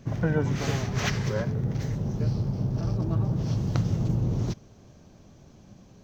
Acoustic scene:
car